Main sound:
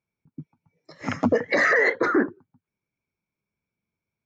cough